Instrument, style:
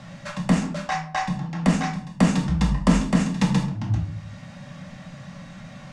drum kit, funk